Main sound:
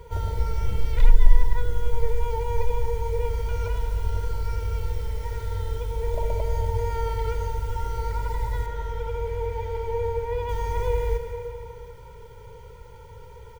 mosquito